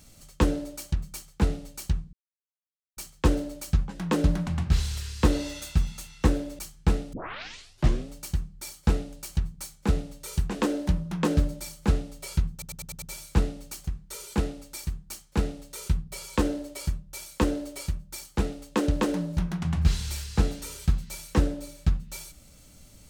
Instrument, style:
drum kit, dance